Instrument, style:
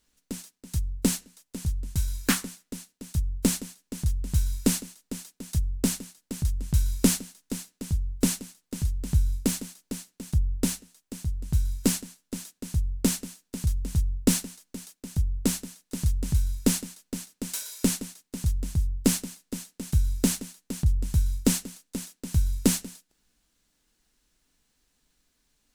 drum kit, funk